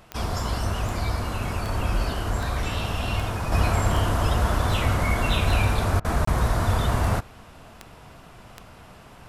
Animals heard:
Gray Catbird